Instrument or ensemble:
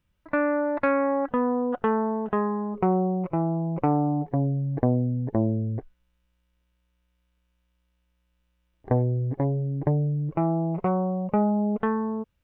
electric guitar